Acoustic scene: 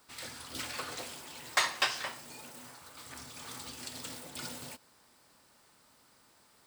kitchen